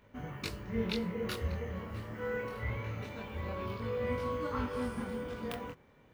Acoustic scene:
park